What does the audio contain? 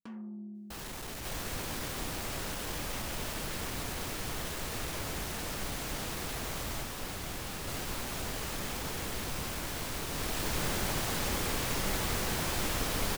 TT08x08-VLP-Hd-v09
A 1-shot sample taken of an 8-inch diameter, 8-inch deep tomtom, recorded with an Equitek E100 close-mic and two Peavey electret condenser microphones in an XY pair. The drum was fitted with a Remo coated ambassador head on top and a Remo clear diplomat head on bottom.
Notes for samples in this pack:
Tuning:
VLP = Very Low Pitch
LP = Low Pitch
MLP = Medium-Low Pitch
MP = Medium Pitch
MHP = Medium-High Pitch
HP = High Pitch
VHP = Very High Pitch
Playing style:
Hd = Head Strike
RS = Rimshot (Simultaneous head and rim) Strike
Rm = Rim Strike